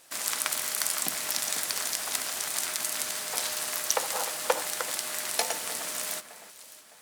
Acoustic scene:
kitchen